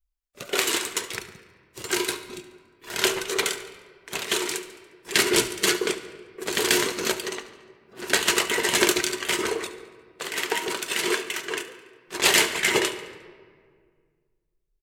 Kitchen Cutlery Tub
Wooden/Plastic/Metal utensils being shaken in a metal tub.